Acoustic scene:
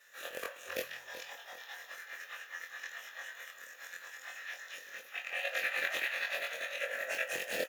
restroom